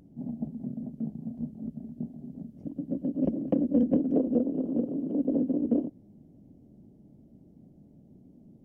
Kind of hard to explain what this is, but my kids have these lopsided plastic balls and this is what they sound like rolling on the wood floor with a contact mic on the floor